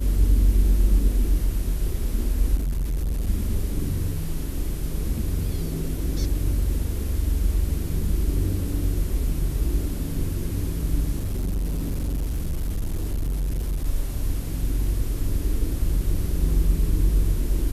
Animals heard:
Hawaii Amakihi